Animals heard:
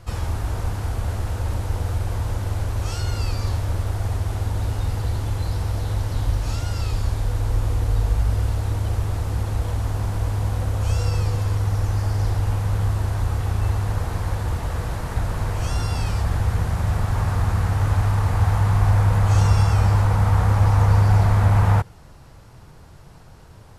Gray Catbird